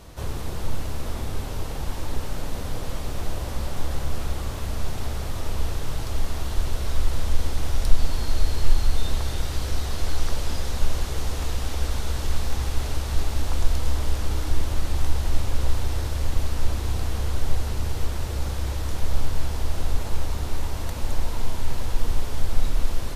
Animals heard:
Winter Wren